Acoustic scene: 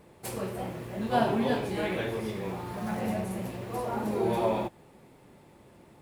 crowded indoor